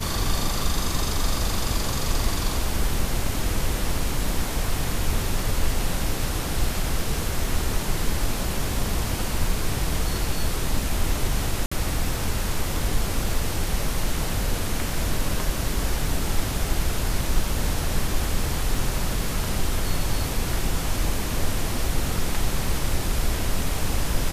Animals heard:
Black-throated Green Warbler, Red Squirrel